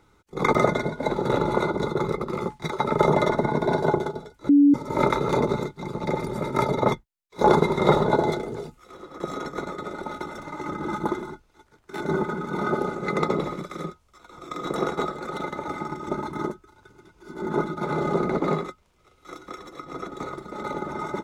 stone tile dragging friction scrape m10
Scraping heavy stone tiles against each other. Recorded with Sony PCM m10
heavy, scrape